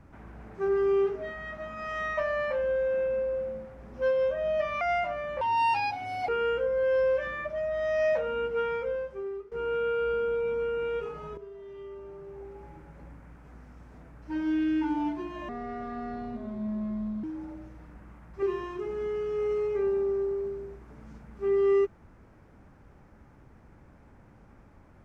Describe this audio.
Saint Seans Sonata for Clarinet practice performance session